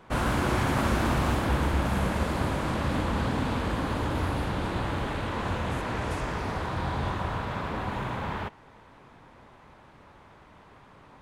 Tram passing intersection dry XY120
Field recording of a tram passing through an intersection with light traffic and pedestrians.Recorded on a Zoom H4n using on-board microphones in xy120 degree configuration.
intersection, passing, traffic, tram, field-recording